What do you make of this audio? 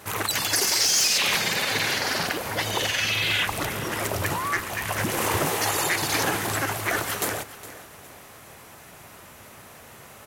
Seagulls, Ducks and Carp Fish Feeding Frenzy - Lake Mead, Nevada USA
This is the sound of seagulls, ducks and other water birds competing with gigantic carp fish, and each other, for food on Lake Mead. It starts mellow and and grows into a full-blown frenzy with lots of calling, quacking, chirping, splashing, thrashing and slurping (from the fish).
The Hoover Dam isn't far from this lake, so tourist helicopters occasionally pass by. I hope you all like it.
thrash, field-recording